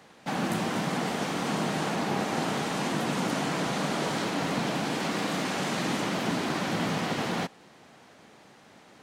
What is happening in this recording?
Thunderstorm recorded in Macau, using an iPhone6